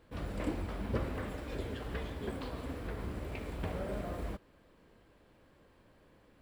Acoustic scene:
subway station